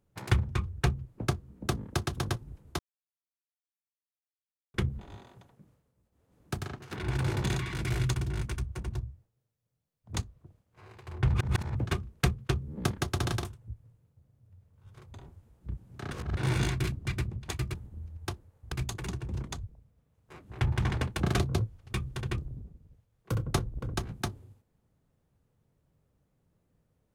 bed squeaks many
Squeaky IKEA double-bed, many versions.
PZM-> ULN-2.
Foley, many, sleeping, squeaking, squeaks, squeaky